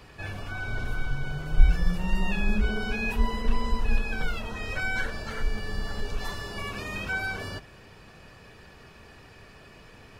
Chinese viola player on the street in North Beach, San Francisco
Francisco, San, viola, China